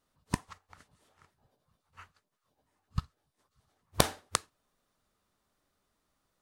Opening and closing a plastic eyeglass case. Recorded in Samson Go Mic. Post-processed in Audition.
Recorded by Joseph